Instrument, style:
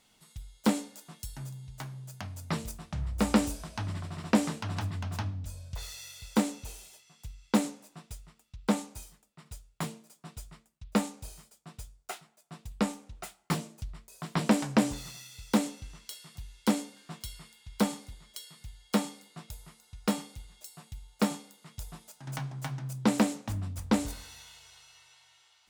drum kit, rock